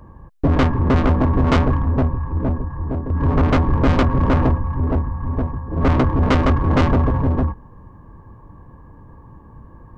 Post apocalyptic spice for your sampler made by synthesis and vivid imagination.